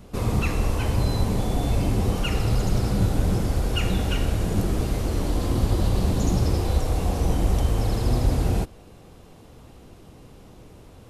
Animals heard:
Black-capped Chickadee, Red-bellied Woodpecker